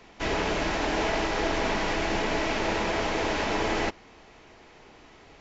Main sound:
fan